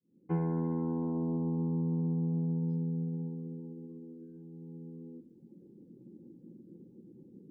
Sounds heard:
acoustic guitar, guitar, plucked string instrument, musical instrument, music